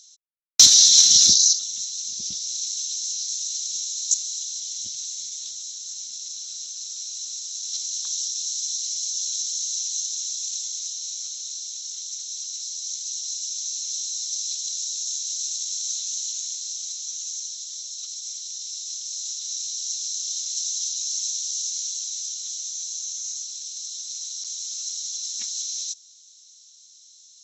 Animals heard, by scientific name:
Magicicada cassini